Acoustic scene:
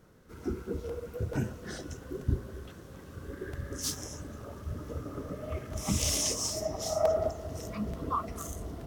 subway